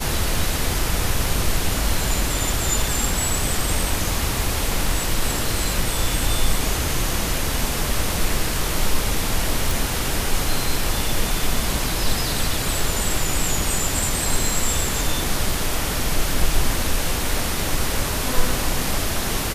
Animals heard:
Golden-crowned Kinglet, Mountain Chickadee, Yellow-rumped Warbler